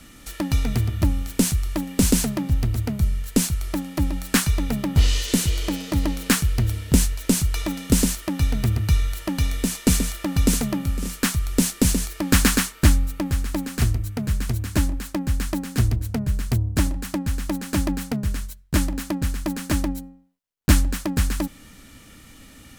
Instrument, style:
drum kit, latin